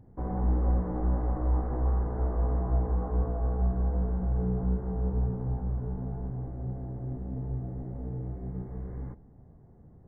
Atmospheric sound for any horror movie or soundtrack.
Scary, Halloween